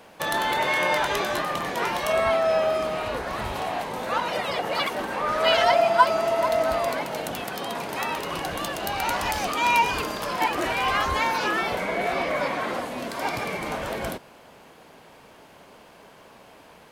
Generic Crowd Noise
A short clip of some ambient sound noise captured during a parade in a town in Dublin on St. Patrick's Day 2016
ambient, chat, crowd, field-recording, parade